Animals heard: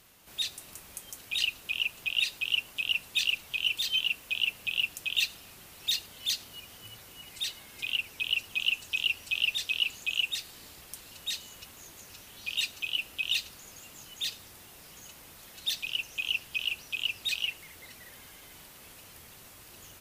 Village Weaver, Yellow-breasted Apalis